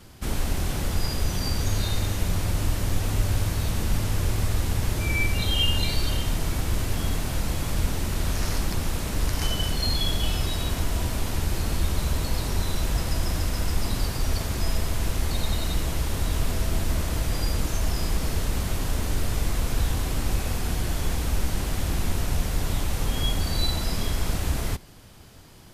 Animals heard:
Hermit Thrush, Winter Wren